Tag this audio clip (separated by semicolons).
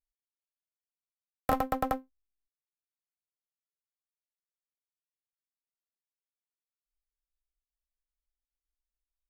120BPM; ConstructionKit; dance; electro; electronic; loop; rhythmic; synth